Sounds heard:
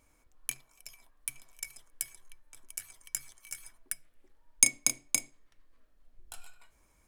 dishes and pots and pans, liquid, domestic sounds and home sounds